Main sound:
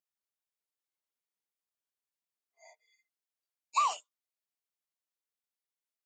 sneeze